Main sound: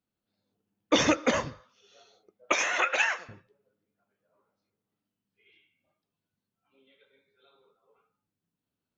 cough